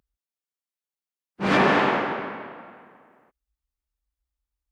bad things coming
A roomy hit, metal clanging in a dungeon.
anticipation, Evil, hit, premonition, underground